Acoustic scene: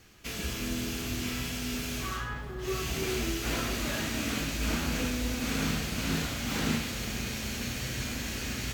cafe